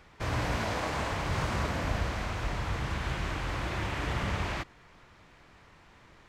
This is a traffic atmosphere from Sofia city with loud horn at the end.
city-traffic, city-recording, car-horn